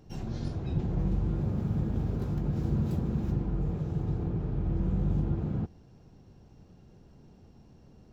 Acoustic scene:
bus